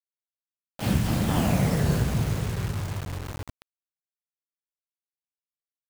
Dragon Roar
Dragon scream made from voice and effects in Audacity. Mostly time skew used. These tutorials allow you making similar sounds: Monster Laugh, Monster Voice, Lion Roar.
creature, creep, dinosaur, dragon, enemy, evil, game-design, moan, monster, roar, scream